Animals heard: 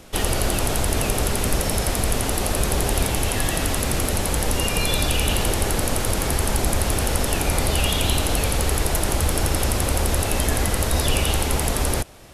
Red-eyed Vireo, Wood Thrush